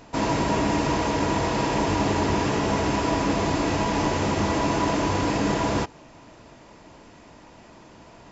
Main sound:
fan